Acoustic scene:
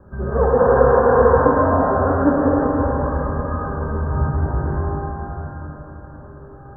car